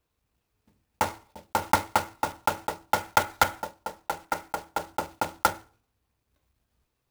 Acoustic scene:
kitchen